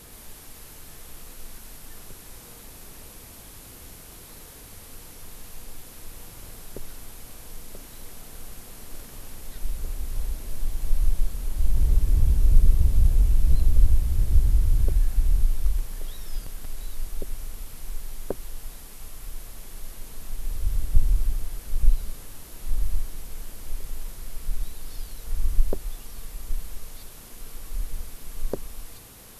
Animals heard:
Hawaii Amakihi